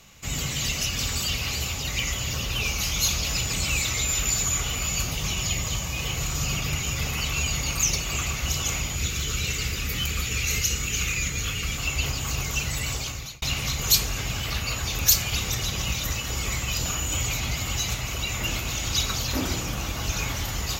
A huge flock of robins swarming trees filled with berries in NE Florida, December 2019
Field-recording, birds, robins